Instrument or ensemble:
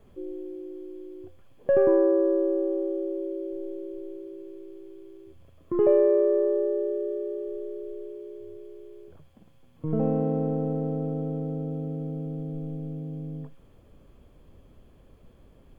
electric guitar